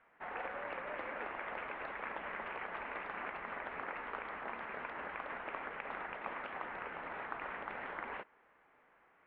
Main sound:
clapping